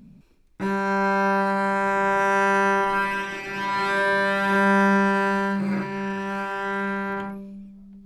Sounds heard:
bowed string instrument, musical instrument, music